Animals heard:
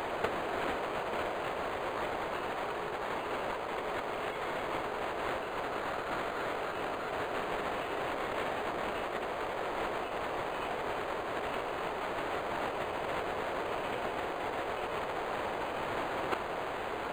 American Crow, White-breasted Nuthatch